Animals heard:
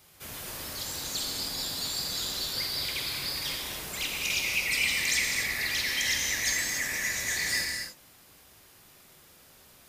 Brown-crowned Tchagra